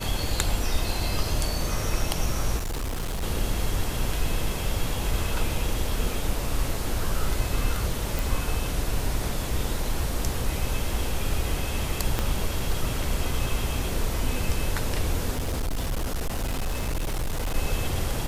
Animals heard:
American Crow, Eastern Wood pewee, Red-breasted Nuthatch, White-breasted Nuthatch, Winter Wren